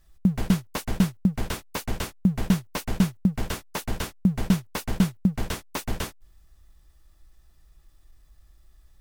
Drum Machine-Like Loop
This sounds kinda like a drum machine. I created in Audacity by generating various chirps and noises and editing them. It is 120 BPM.